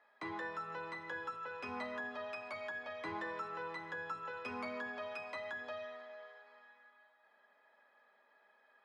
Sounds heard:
piano, keyboard (musical), musical instrument, music